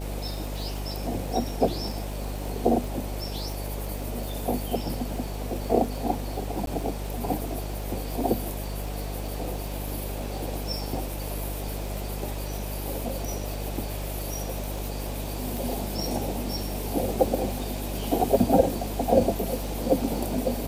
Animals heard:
Baglafecht Weaver, Cinnamon-chested Bee-eater, Waller's Starling